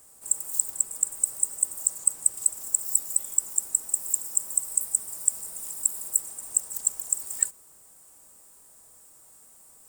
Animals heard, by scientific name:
Decticus albifrons